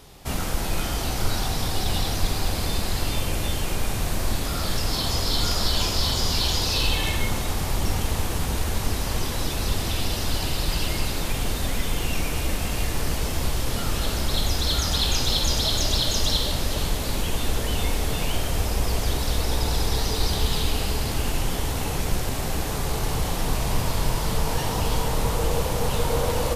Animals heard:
Ovenbird, Pine Warbler, Red-eyed Vireo, Rose-breasted Grosbeak, Veery, Wood Thrush, Yellow-rumped Warbler